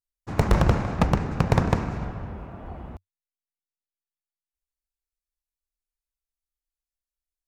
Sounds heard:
fireworks, explosion